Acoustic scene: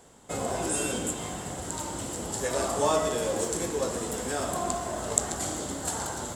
subway station